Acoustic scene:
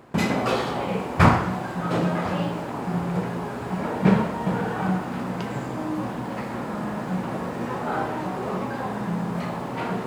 cafe